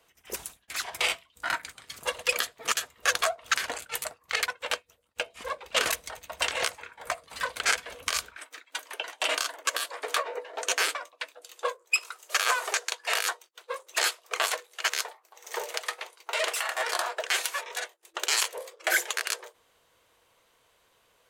Squeaky Rattling Bike
Borrowed my host's bike in Bremen and just had to record all the chaotic sounds it made.
If my sounds have been useful, you can support me and receive a 1.6GB collection of recordings.